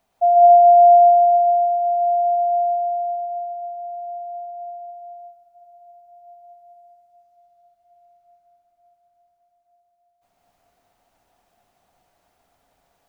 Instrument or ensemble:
vibraphone